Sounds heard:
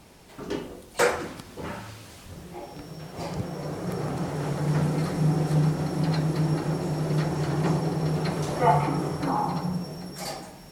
sliding door, door, domestic sounds and home sounds